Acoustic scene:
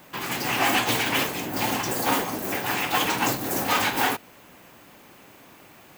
kitchen